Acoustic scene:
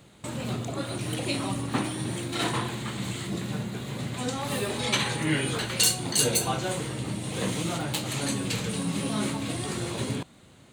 crowded indoor